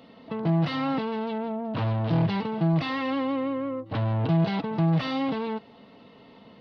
Blues Tele A@110 BPM
Blues riff played on Telecaster in the key of A at 110 bpm. First half is softer, second half is a bit harder. Can be looped.
110bpm, guitar, riff, blues, telecaster